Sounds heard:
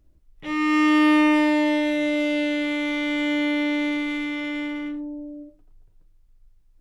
bowed string instrument, musical instrument, music